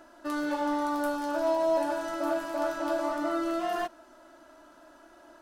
Buddhist Monk plays traditional horn (Gyaling) inside a cave in Langmusi, China
buddhist, cave, china, field-recording, gansu, Gyaling, horn, langmusi, monk, practice, rehearsal, reverb, tibet